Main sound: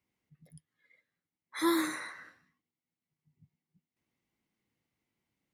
sigh